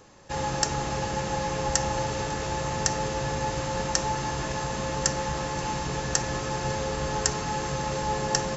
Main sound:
valve